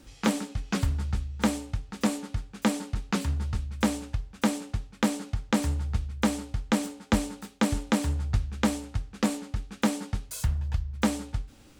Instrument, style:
drum kit, rock